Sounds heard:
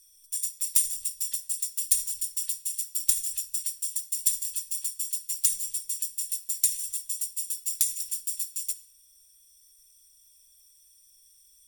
tambourine, percussion, musical instrument, music